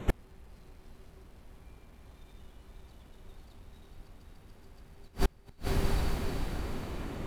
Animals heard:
Black-throated Blue Warbler, Hermit Thrush, Winter Wren